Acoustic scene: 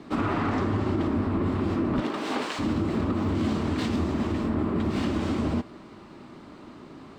car